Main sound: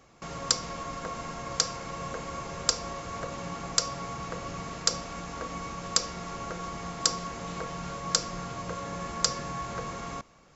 valve